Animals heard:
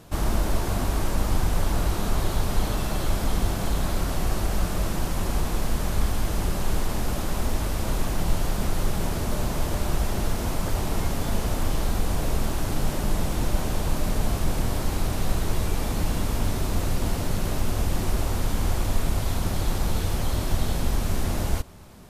Ovenbird